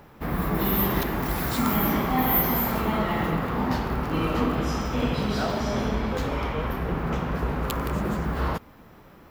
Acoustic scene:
subway station